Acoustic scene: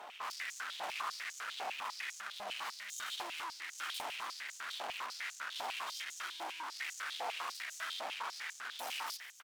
subway station